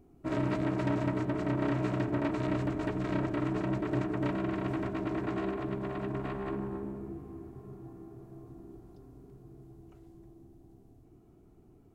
burning iceberg
recordings of a grand piano, undergoing abuse with dry ice on the strings
screech, abuse, dry, ice, piano, scratch, torture